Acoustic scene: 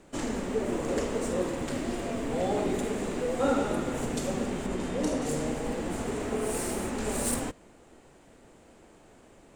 subway station